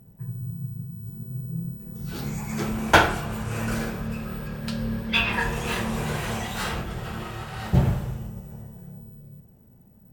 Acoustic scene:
elevator